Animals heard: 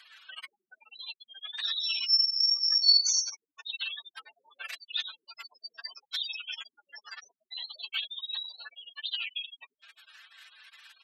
Black-throated Green Warbler, Eastern Kingbird, Eastern Wood pewee, Red-eyed Vireo